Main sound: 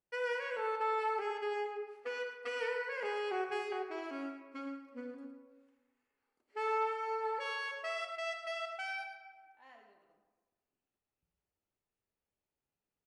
saxophone